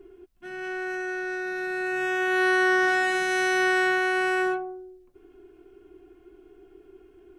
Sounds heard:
bowed string instrument, musical instrument, music